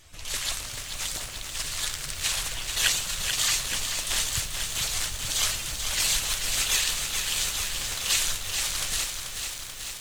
Stowe Brook 3/Footsteps in Dry Leaves
A brook in a forest in Stowe, Vermont, recorded in mid October with a Marantz PMD661 using an Audio-Technica BP4025 stereo microphone. You can hear my footsteps as I'm walking through dry leaves, the splashing water as I stop several times by a brook, and, towards the end, some crows cawing in the trees.
dry-leaves, ambient, footsteps, crows, Vermont, forest, brook, stream, field-recording, water